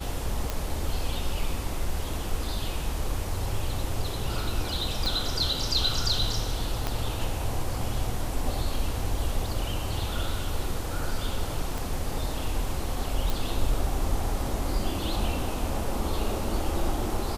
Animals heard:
American Crow, Ovenbird, Red-eyed Vireo